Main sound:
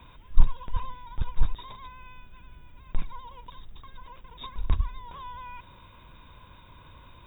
mosquito